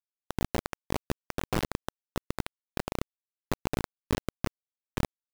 Deep, sonorous machine ambience
Modified from a recording of a bus engine. Deep, slightly staticky sound.